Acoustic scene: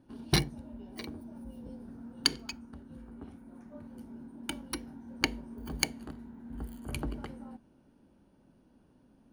kitchen